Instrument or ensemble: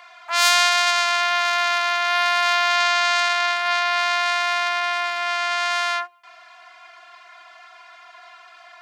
trumpet in c